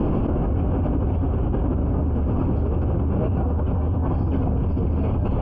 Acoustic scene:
bus